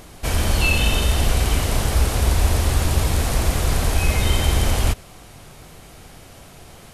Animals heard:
Wood Thrush